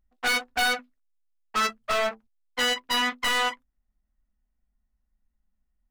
Modern Roots Reggae 14 090 Bmin A Samples